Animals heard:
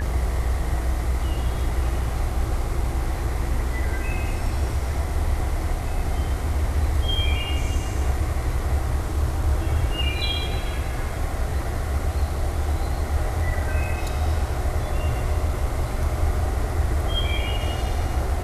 Wood Thrush